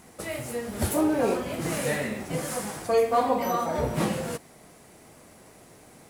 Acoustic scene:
crowded indoor